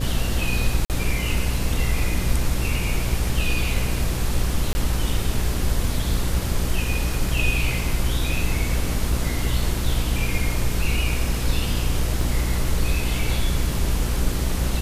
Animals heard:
American Robin, Black-throated Green Warbler, Blue-headed Vireo